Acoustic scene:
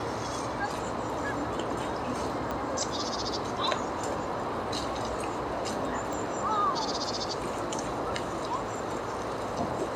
park